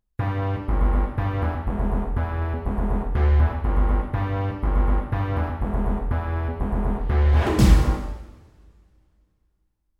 A music I made for a dance I did.